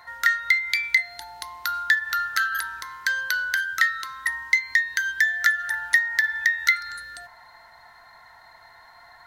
Dancing Ducks Music Box
This music box was once in my nursery as a baby. This is an edited recording of the song playing once and looping perfectly. I also have one of me winding it up and letting it play through. In the key of F major.